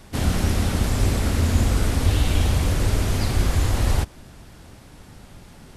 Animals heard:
Red-eyed Vireo